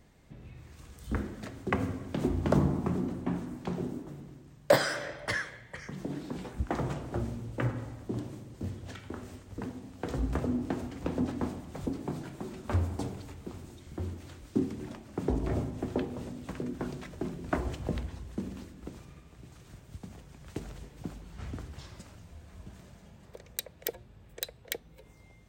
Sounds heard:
footsteps, light switch